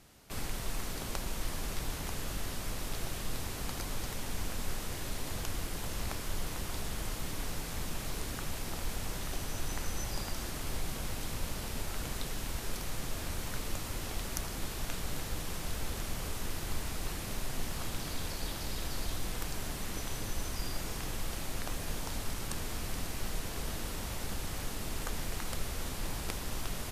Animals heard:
Black-throated Green Warbler, Ovenbird